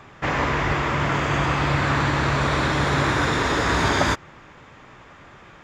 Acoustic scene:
street